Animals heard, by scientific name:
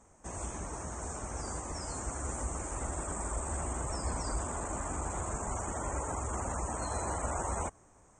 Aleeta curvicosta